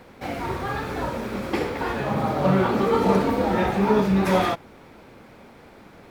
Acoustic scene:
crowded indoor